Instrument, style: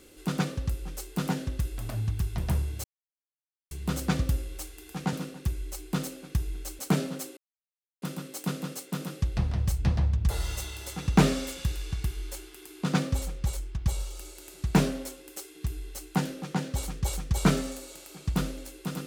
drum kit, jazz